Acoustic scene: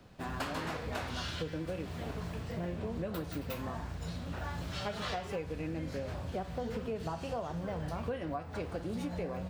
restaurant